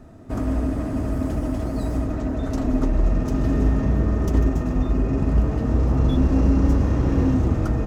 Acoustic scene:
bus